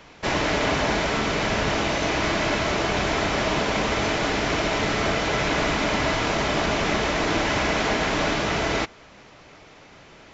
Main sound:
fan